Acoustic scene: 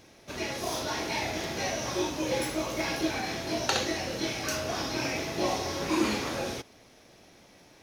restaurant